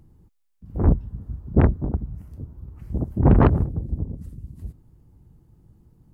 Recorded using a zoom h2n recorder. Strong wind. Edited in audacity.